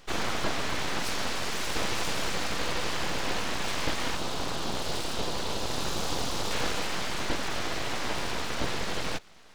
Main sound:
slide rail